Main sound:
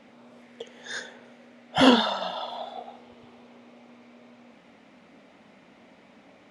sigh